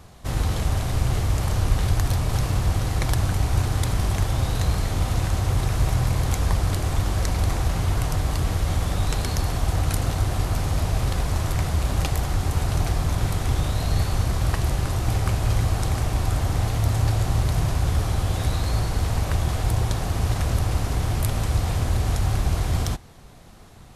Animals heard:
Eastern Wood-Pewee